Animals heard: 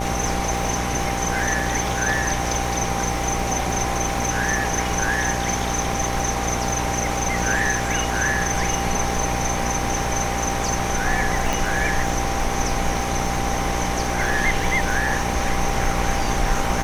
Slate-colored Boubou